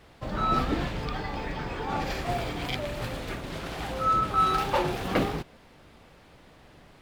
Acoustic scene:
crowded indoor